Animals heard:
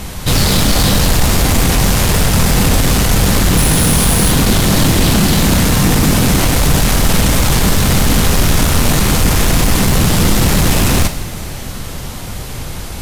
Ovenbird